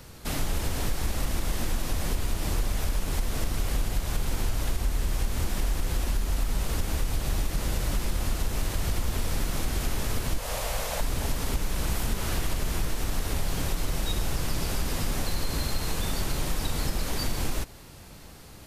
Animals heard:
Winter Wren